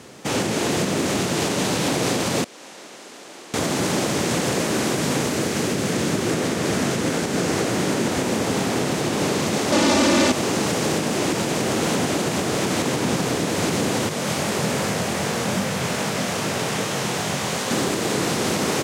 Low Rolling Surf 1
Constant low rolling surf coming onto the a shallow sloping sandy beach, recorded from about 20 meters from the water.
ambience, ocean, stereo, surf